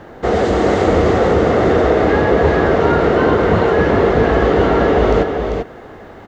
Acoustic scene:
subway